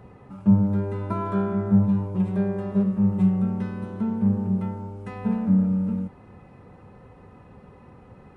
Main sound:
guitar